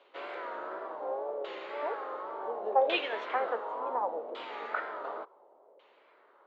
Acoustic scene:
cafe